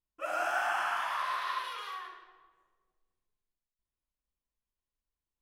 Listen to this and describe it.
Male screaming in a reverberant hall.
Recorded with:
Zoom H4n